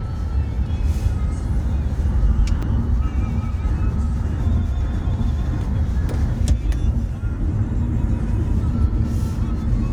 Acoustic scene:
car